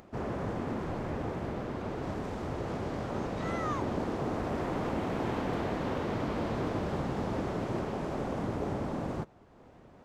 pacifica-linda-mar-ocean2
the waves at linda mar, pacifica, california. kids playing in the waves.
kids, linda-mar, ocean, pacific